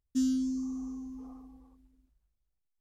a sanza (or kalimba) multisampled with tiny metallic pieces that produce buzzs